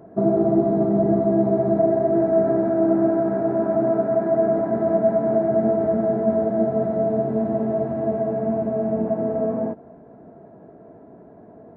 SCI-FI SURVIVAL DREAMSCAPE
APOCALYPSE - SURVIVAL - LOADING SCREEN MUSIC
[1] This loop was Made from scratch In Fl studio.
[3] Comment for more sounds like this!
Feedback is appreciated! Make sure to credit and send me if you end up using this in a project :)!
walking, last, spring, music, Loading, us, Dreamscape, fi, minecraft, sci, ambient, survival, dead, ambiance, screen